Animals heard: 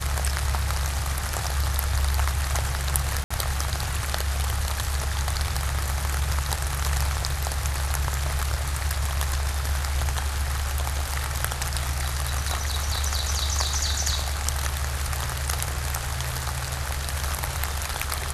Ovenbird